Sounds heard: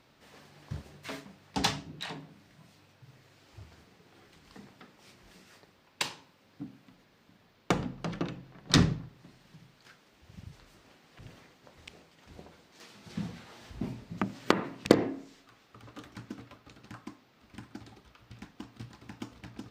door open close, footsteps, keyboard typing, light switch